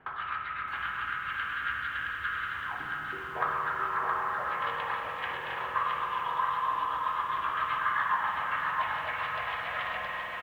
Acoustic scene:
restroom